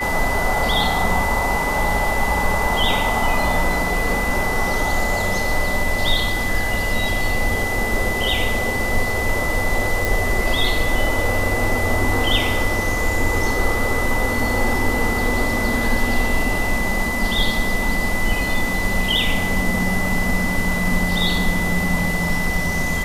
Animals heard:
Blue-headed Vireo, Common Yellowthroat, Hermit Thrush, Northern Parula, Red-winged Blackbird